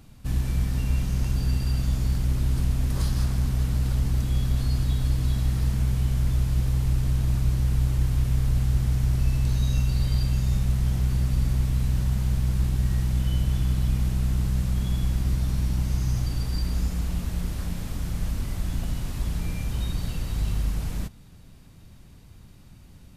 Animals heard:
Black-throated Green Warbler, Hermit Thrush